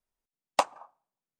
A handclap with short echo, made in the mountains, processed with a noise-limiter